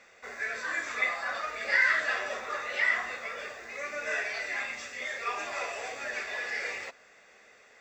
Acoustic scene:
crowded indoor